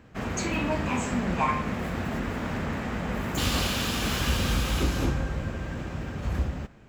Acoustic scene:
subway